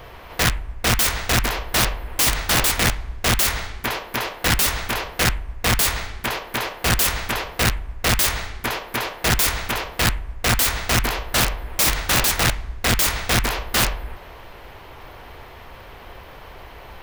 The Aggressives Loop 1 Bpm 100 - Nova Sound
1, 100, Aggressive, Aggressives, Bpm, Drum, Loop, Nova, Sound, The